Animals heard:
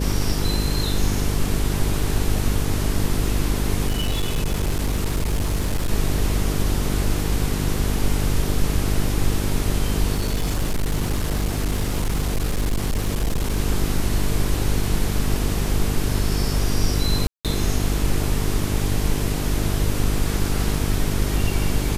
Black-throated Green Warbler, Hermit Thrush